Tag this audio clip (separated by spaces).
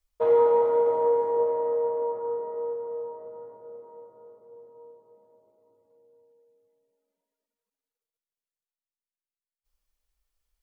bow bowed chord electric guitar huge orchestral reverb soundscape spacey string violin